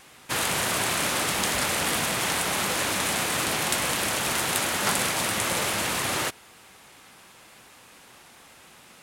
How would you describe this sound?
storm, rain on windowsill, thunder